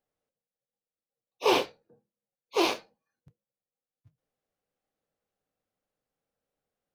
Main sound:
sniff